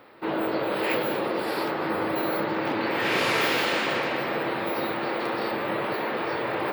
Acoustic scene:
bus